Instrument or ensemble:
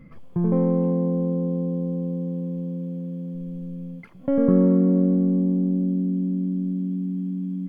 electric guitar